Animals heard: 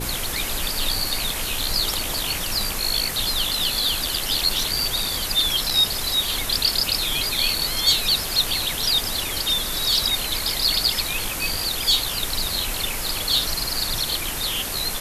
Eurasian Skylark, Hawaii Amakihi